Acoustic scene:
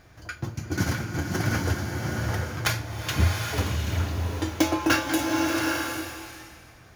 kitchen